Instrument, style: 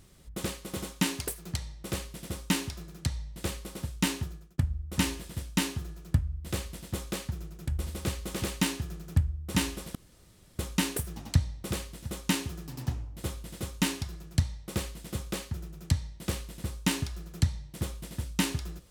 drum kit, latin